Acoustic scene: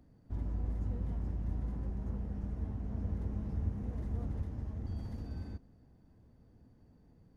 bus